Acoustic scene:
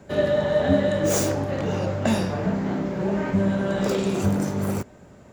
restaurant